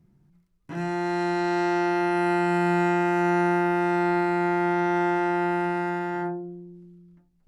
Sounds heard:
bowed string instrument, musical instrument, music